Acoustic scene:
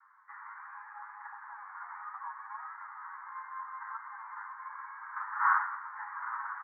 restaurant